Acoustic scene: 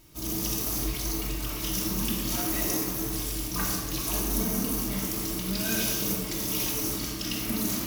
kitchen